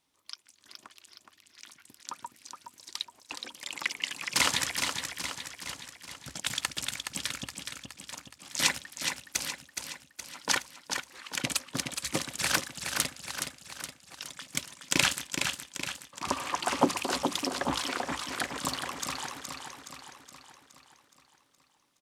dripping splish splash blood smash flesh murder bone break
blood, dripping, flesh, smash, splash, splish, watery